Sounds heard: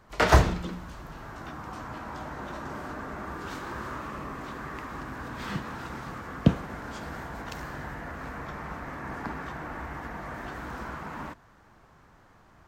window open close